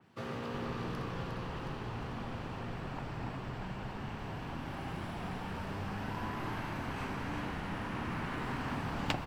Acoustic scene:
street